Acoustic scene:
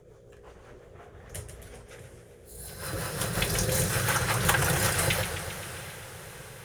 kitchen